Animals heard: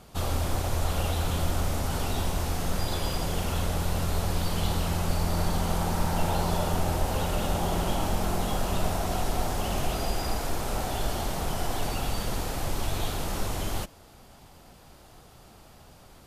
Black-throated Green Warbler, Red-eyed Vireo